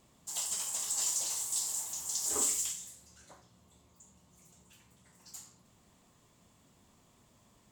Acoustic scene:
restroom